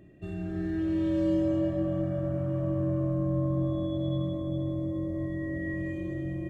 Haunted Water
A short abstract soundscape with melodic elements, produced by processing acoustic sounds recorded live in Kontakt and subsequently manipulated in an audio editor.
abstract, bowed, electronic, metallic, moody, processed, resonant